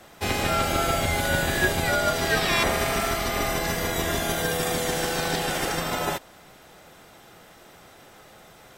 Busy high harmonics drone
A complex drone made in Audiomulch. Two matrix mixers used, each with eight different FX chains attached and randomly assigned, harmonics generators put through live sampling contraptions and much fx abuse followed in a hopefully coherent sound idea of a high pitched harmonics drone with many micro audio elements going on.
audiomulch, drone